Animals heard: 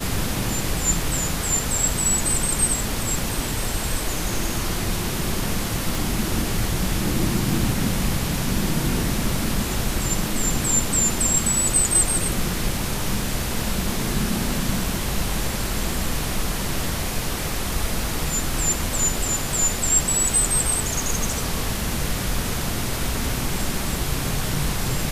Golden-crowned Kinglet